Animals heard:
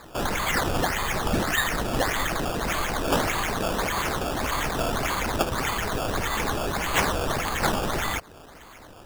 Buff-throated Woodcreeper